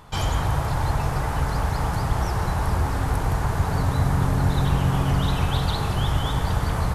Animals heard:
Purple Finch